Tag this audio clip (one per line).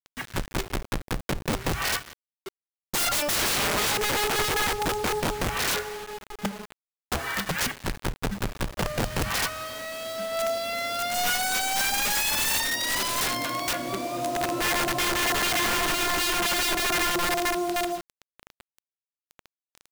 Aalbers
Calidoscopi19
SantAndreu
SaraFontan
Soundscapes